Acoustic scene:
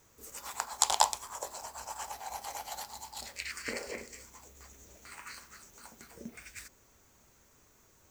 restroom